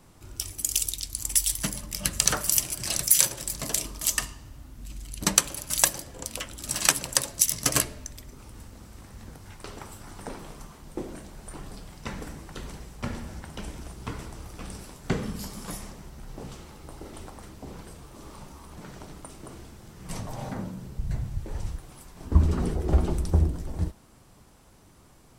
This sounds are when I arrive at home
House, staircase